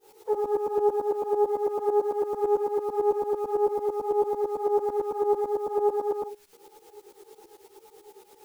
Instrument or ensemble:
trombone